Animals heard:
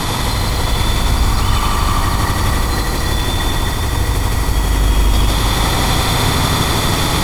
American Goldfinch, Black-capped Chickadee, Gray Catbird, Pileated Woodpecker